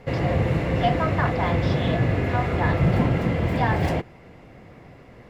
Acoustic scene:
subway